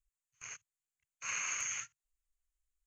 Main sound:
sniff